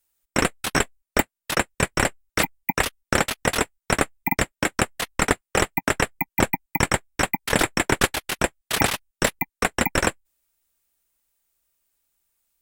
computer science polyrythm-66
Polyrhythmic performance with filtered noise in puredata.
filter, noise, polyrhythm, puredata, sample